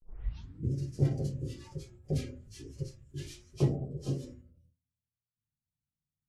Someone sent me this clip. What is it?
ductrustle dark
Shaking a large thin metal box.
impact, dark, plate, duct, metal, shake, rustle